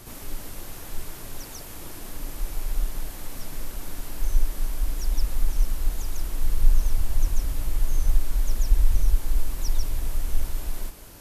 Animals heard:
American Pipit